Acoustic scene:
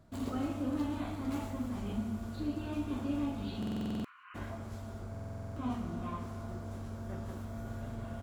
subway station